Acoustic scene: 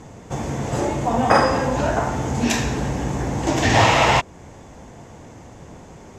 cafe